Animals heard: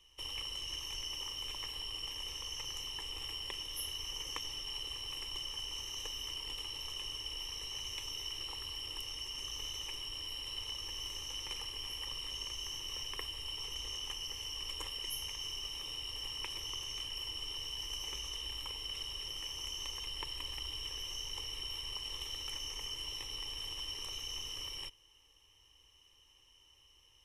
White-eared Ground-Sparrow